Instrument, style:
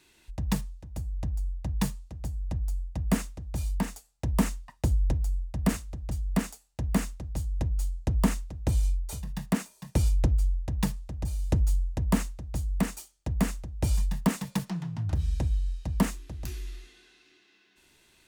drum kit, rock